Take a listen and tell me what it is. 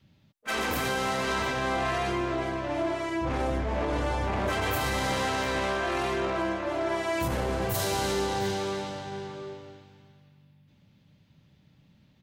Orchestral section ideal for moments of victory or an entrance to the royal palace.
Made in a DAW with Cinematic Studio Brass and some instruments of EWQL Symphonic Orchestra